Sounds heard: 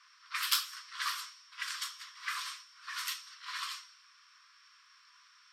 footsteps